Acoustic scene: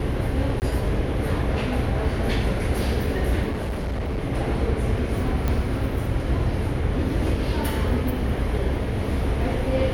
subway station